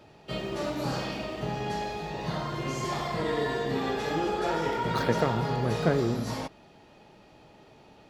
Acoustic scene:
cafe